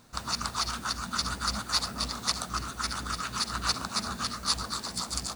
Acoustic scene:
restroom